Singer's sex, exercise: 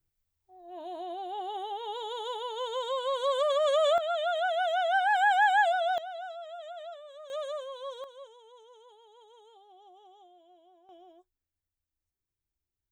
female, scales